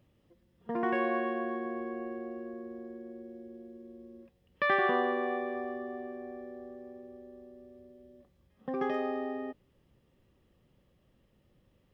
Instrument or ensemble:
electric guitar